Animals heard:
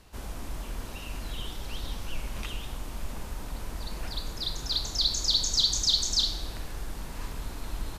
Black-throated Blue Warbler, Ovenbird, Prairie Warbler, Scarlet Tanager